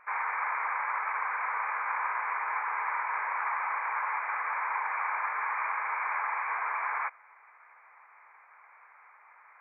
A distant fountain sound. Rendered in PureData, with a convolution in Fscape with some creatively filtered noise.
DCSS, Distant